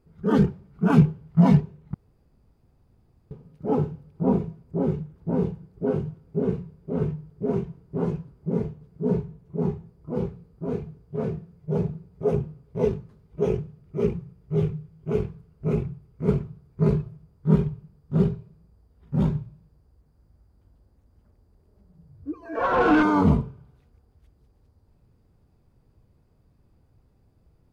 Leijona karjuu ja tuhahtelee eläintarhan ulkohäkissä. (Panthera leo).
Paikka/Place: Suomi / Finland / Helsinki, Korkeasaari (eläintarha, zoo)
Aika/Date: 26.11.1995